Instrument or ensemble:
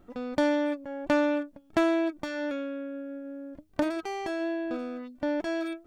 acoustic guitar